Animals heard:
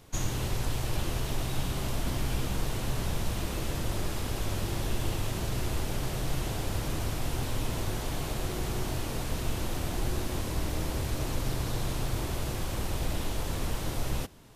Black-and-white Warbler